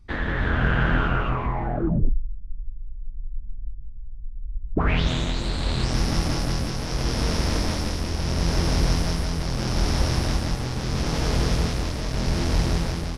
Recording of a bass drone, processed with Audiobulb AMBIENT software